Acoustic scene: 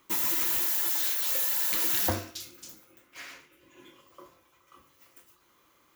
restroom